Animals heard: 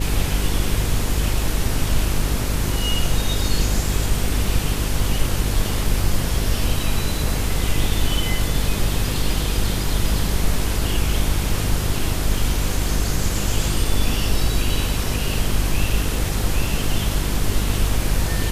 Black-throated Green Warbler, Blackburnian Warbler, Great Crested Flycatcher, Hermit Thrush, Ovenbird